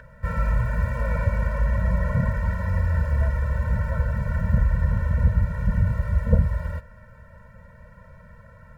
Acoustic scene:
street